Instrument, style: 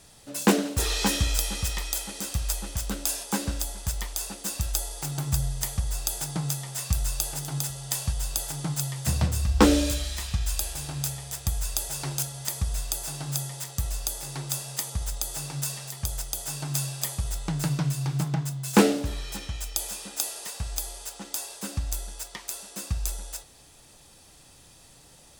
drum kit, afrocuban